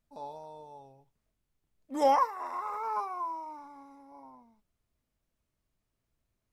Robin - Frog
Different emotions of a cartoon/anime style frog in a war game.
animal, cartoon, character, english, frog, game, game-voice, language, quack, scream, shout, speak, vocal, voice